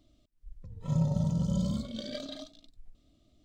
Death 1 - The Ridge - Spanker
Part of a boss-enemy I made for a student-game from 2017 called The Ridge.
Inspired by the Bioshock Big Daddy and The Boomer from Left 4 Dead.
Recorded with Audacity, my voice, a glass of water and too much free-time.